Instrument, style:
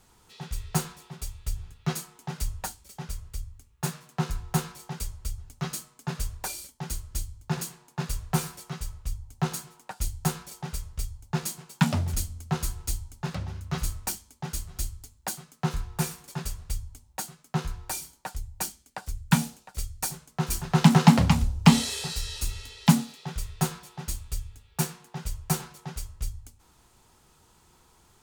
drum kit, middleeastern